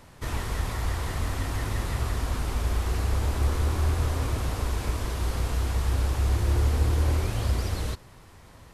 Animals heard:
Common Yellowthroat, Northern Cardinal